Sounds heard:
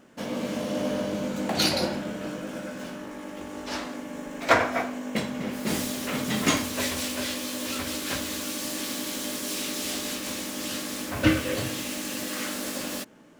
coffee machine, cutlery dishes, running water